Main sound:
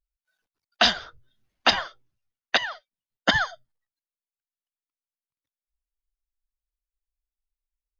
cough